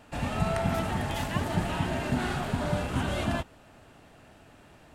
Marcha estudiantil 14 julio - 11 desde lejos las sirenas
Múltiples sirenas
marchan desde lejos.
Comienza el tráfico de autos y micros
autos, bus, calle, cars, chile, crowd, educacion, exterior, gente, lejos, marcha, micros, nacional, paro, people, protest, protesta, santiago, sirenas, street, strike